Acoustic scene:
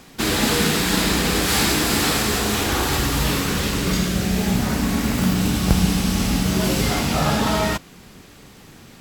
restaurant